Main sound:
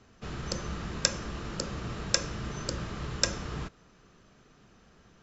valve